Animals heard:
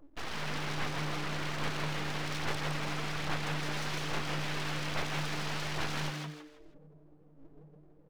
Gray Catbird